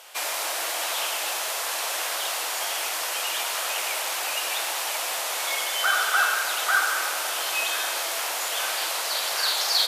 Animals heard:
American Crow, Ovenbird, Red-eyed Vireo, Wood Thrush